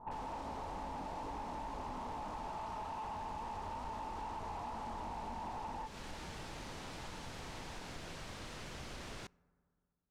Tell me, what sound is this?
City ambience Cyprus Limassol 7A.M. hotel balcony OMNI mic
Recording made on 7A.M. at the hotel balcony on a fourth floor, facing outside towards the B1 road of Limassol, Cyprus.
Made with Roland R-26 built-in OMNI mics.
ambience, birds, city, Cyprus, field-recording, Limassol, noise, soundscape, street, traffic